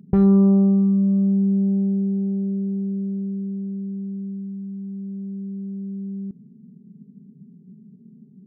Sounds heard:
bass guitar, guitar, plucked string instrument, musical instrument, music